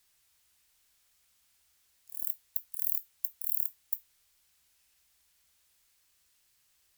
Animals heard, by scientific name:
Barbitistes ocskayi